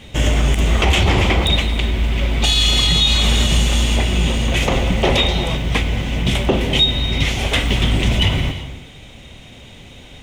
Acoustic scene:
bus